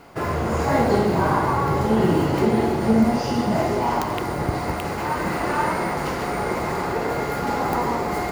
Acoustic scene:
subway station